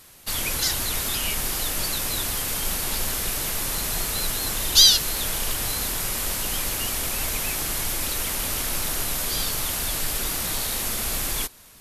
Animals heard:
Eurasian Skylark, Hawaii Amakihi